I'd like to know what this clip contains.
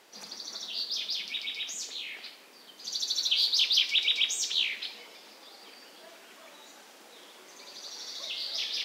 Ukraine forest atmo in May
Forest near river in central Ukraine in May, with birds and dogs barking far far away.
ambience, bird, birds, birdsong, field-recording, forest, morning, nature, spring